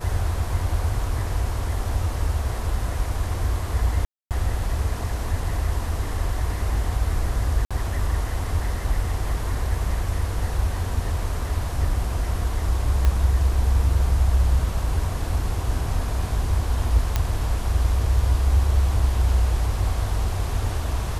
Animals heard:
unidentified bird